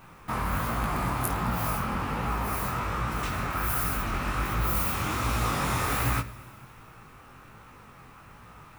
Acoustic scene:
street